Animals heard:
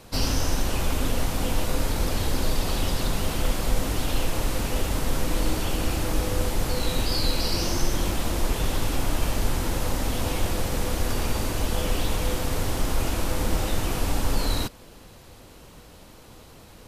Black-throated Blue Warbler, Ovenbird, Red-eyed Vireo